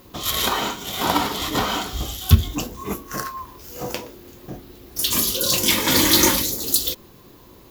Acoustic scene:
kitchen